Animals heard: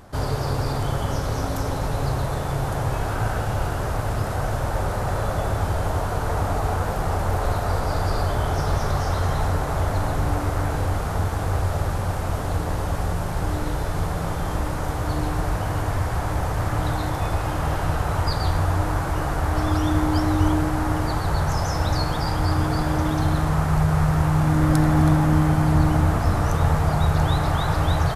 American Goldfinch